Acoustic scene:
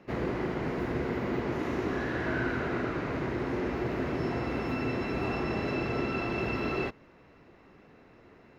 subway station